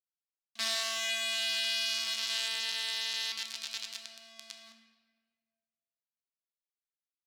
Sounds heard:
wind instrument and woodwind instrument, musical instrument, music